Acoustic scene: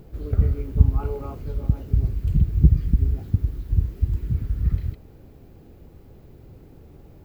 park